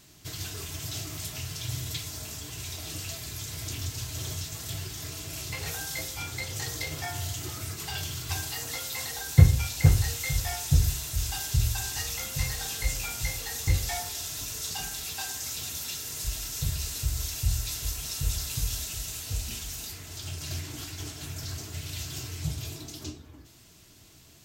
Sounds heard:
footsteps, phone ringing, running water